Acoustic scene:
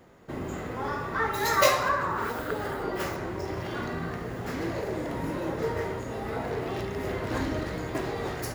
cafe